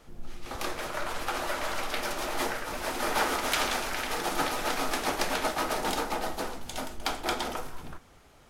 Serving popcorn in a bowl
food, popcorn, snack